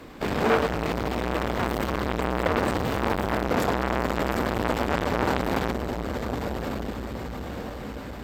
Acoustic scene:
subway station